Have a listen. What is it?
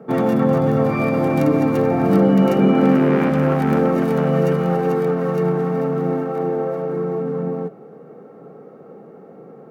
short mystical music made up for a website. enjoy